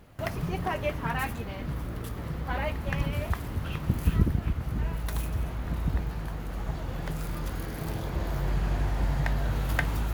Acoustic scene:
residential area